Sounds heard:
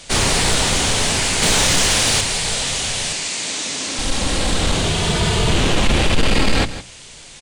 ocean, water